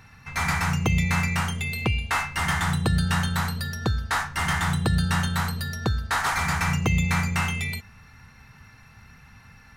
Different game loop for level 5 'ภูเขาไฟหิมะ' Hỏa Tuyết Sơn of game Đôn Hổ (I not like first loop). Create use Garageband and World Music Jam Pak. 2021.01.24 11:14
Combine with part 2 for complete loop for RGP game: